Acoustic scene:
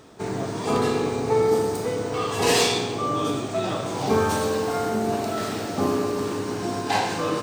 cafe